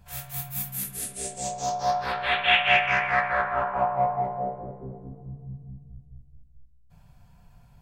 filter movement
organic, weird